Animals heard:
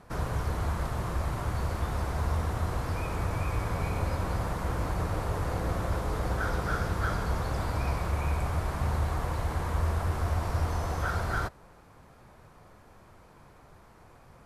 American Crow, Tufted Titmouse